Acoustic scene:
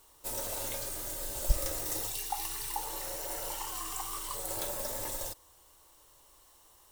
kitchen